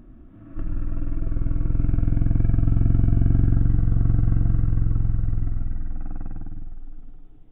Monster Low Roar
A low monster roar.
fantasy, low, creature, roar, monster